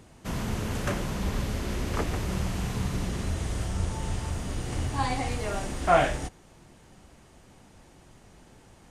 Sounds of the city and suburbs recorded with Olympus DS-40 with Sony ECMDS70P. Inside a pizza joint looking for the elusive "kenshu".
pizza, restaurant, field-recording